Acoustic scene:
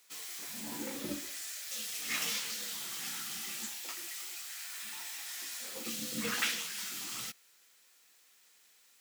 restroom